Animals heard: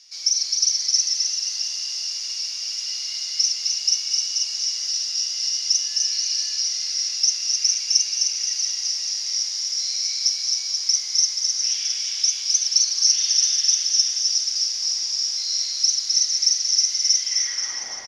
Black-faced Antthrush, Gray Antbird, Hauxwell's Thrush, Purple-throated Fruitcrow, Screaming Piha, unidentified bird